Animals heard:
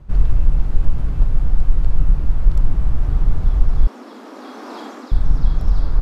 Ovenbird, Red-breasted Nuthatch